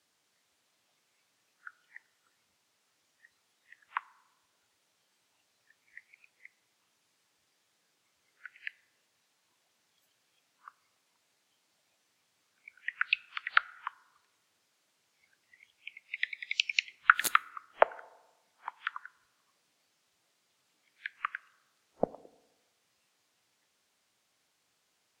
Bats in East Finchley
bats, Nature, location-recording